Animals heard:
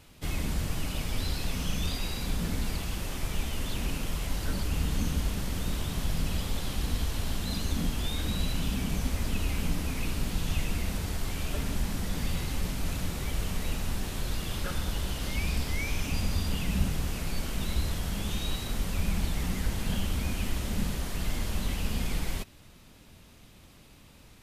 American Robin, Black-throated Green Warbler, Eastern Wood pewee, Tufted Titmouse